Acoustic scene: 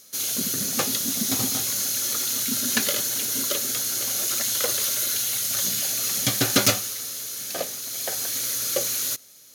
kitchen